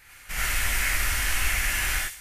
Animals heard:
American Robin